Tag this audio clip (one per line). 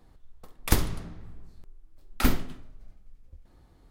closing
bang-shut